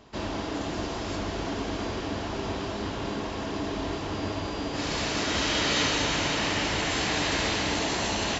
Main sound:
fan